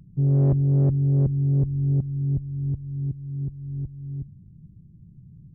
Making weird sounds on a modular synthesizer.
analog, glitch, modular, noise, synth, synth-library, synthesizer, weird